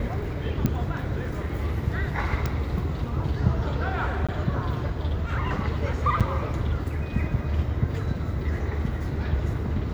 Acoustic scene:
park